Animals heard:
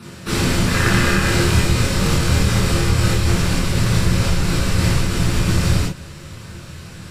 Downy Woodpecker